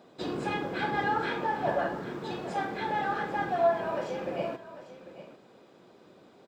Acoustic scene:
subway